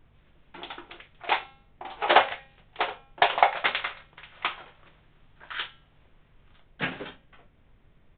CRUSHING BEER CANS
Beer cans being crushed underfoot and put in recycling bin
crackle, crunch